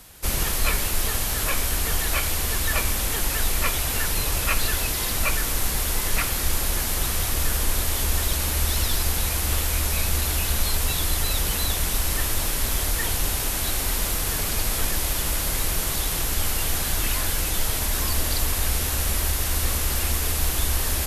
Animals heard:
Erckel's Francolin